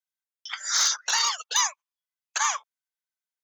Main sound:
cough